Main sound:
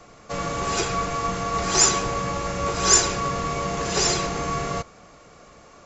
slide rail